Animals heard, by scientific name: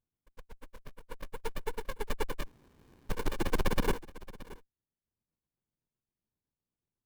Platystolus martinezii